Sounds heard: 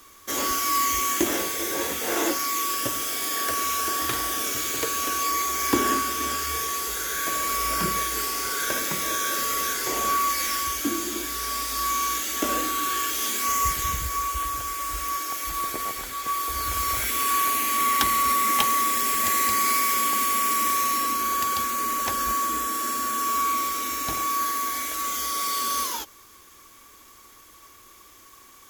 door open close, vacuum cleaner